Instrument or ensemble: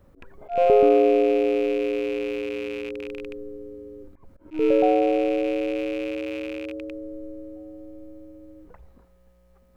electric guitar